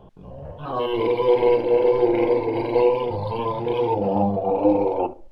Toilet monster or something
Some guy or creature roaring.
I recorded this track for a cartoon show, but i scrapped it and tried a similar approach, cause this one sounded too much like a monster sitting in the sewers.
creature, liquid, man, monster, toilet